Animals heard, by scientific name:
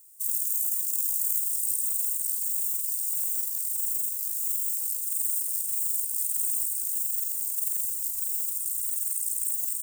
Stauroderus scalaris